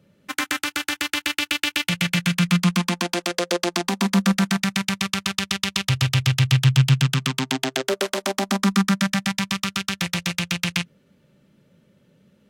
Happy Trance - Bass Chord Progression - 120bpm
Part of the Happy Trance pack ~ 120 Bpm
These is an original, rhythmatic, catchy bassline in 16ths, ready to be built looped & upon
bass, pluck, plucked, electronic, bassline, harmony, synthesized, arpeggiator, rhythm, 120bpm, music, EDM, 16th, melody, synth, progressive, catchy, 16ths, happy, original, fun, accompany, trance, progression, chord, synthwave, rhythmatic, pop, upbeat